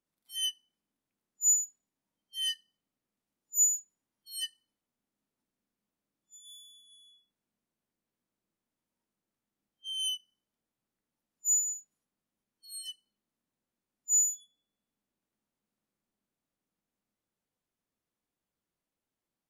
This is a "squeak" sound from my teapot's handle ! Recorded with Sony PCM-D50
teapot, metal, squeak